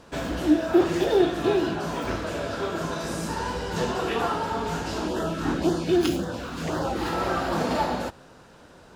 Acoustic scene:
cafe